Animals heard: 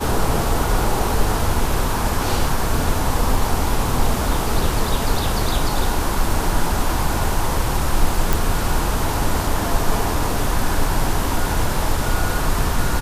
Ovenbird